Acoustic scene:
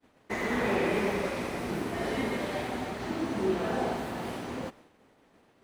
subway station